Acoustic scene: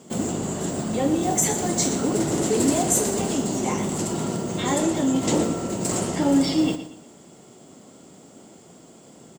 bus